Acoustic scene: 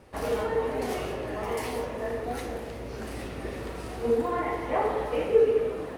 subway station